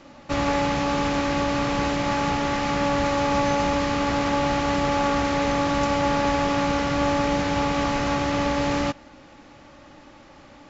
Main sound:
fan